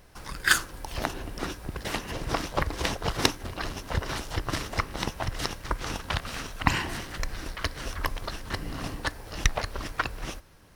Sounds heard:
chewing and mastication